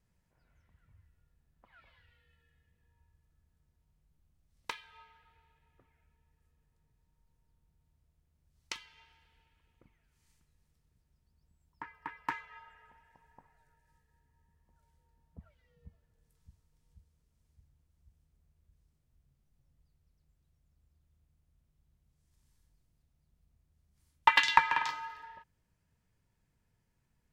Pipe Echoes
Various claps, hits, sticks and stones recorded into the end of a 150m length of heavy plastic pipe that was ready to be laid down on my local beach. Recorded using a Zoom H2 - compiled an edited to remove additional noise. Could be useful for sound-effects or convolution reverb.
plastic, pipe, phase